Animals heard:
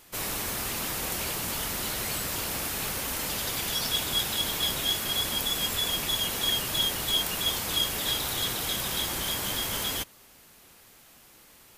Nubian Woodpecker